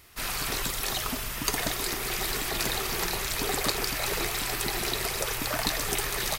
My kitchen sink (B1 through preamp) and a fountain down town (recorded with my phone) mixed and processed.
contest, water